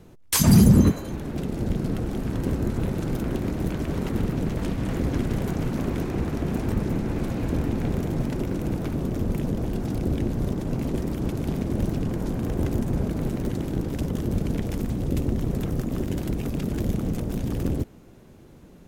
A recording of a Molotov cocktail used in anger.
whoomph, gasoline, fuel, molotov-cocktail, bottle, petrol, incendiary-device, improvised-incendiary-device, request, incendiary